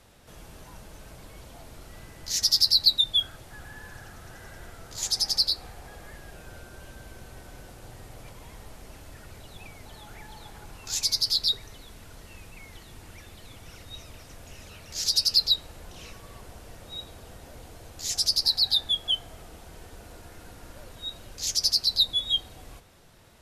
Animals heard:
Red-backed Scrub-Robin